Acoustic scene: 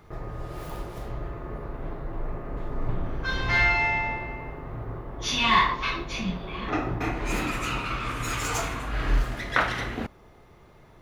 elevator